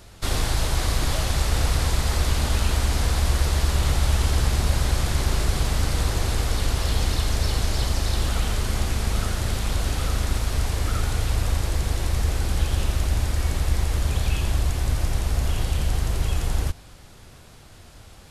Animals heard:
American Crow, Ovenbird, Red-eyed Vireo